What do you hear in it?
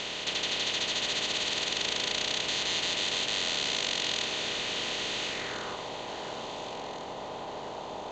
Calm Morning Outdoor Ambience
Outdoor ambience of a grass plain outside Rayton (North-East Gauteng, South Africa). Some insects and birds heard calling, most notably the Southern Masked Weaver. Afrikaans talking at the end. Recorded with a Zoom H1.